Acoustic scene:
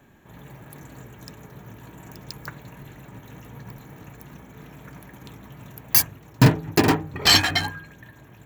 kitchen